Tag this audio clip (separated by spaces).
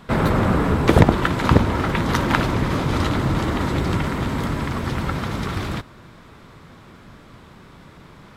car driving gravel road wind